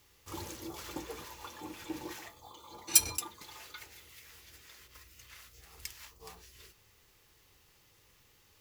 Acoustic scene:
kitchen